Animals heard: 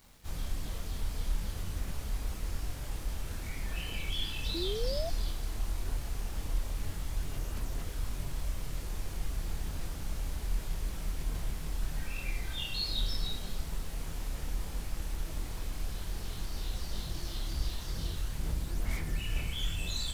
Black-and-white Warbler, Ovenbird, Swainson's Thrush